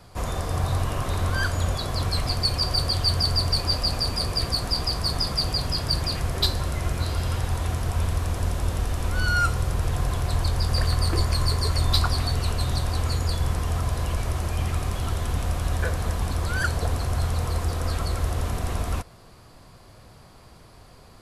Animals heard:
Red-winged Blackbird, Wood Duck